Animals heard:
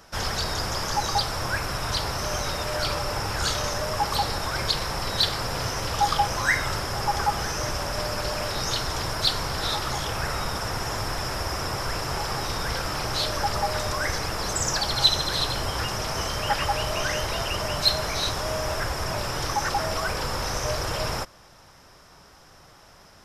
Black-backed Puffback